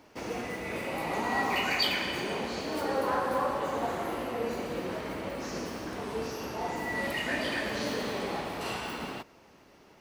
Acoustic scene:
subway station